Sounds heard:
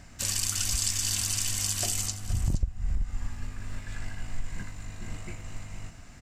coffee machine, running water